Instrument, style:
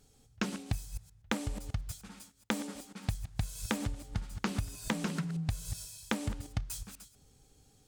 drum kit, funk